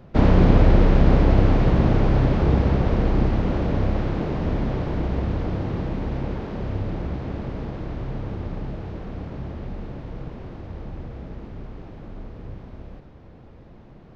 A single deep splattering synth hit followed by a long reverb tail